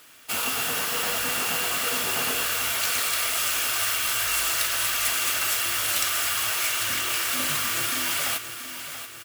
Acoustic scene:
restroom